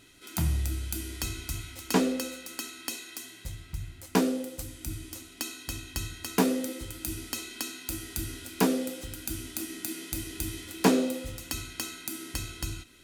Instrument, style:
drum kit, latin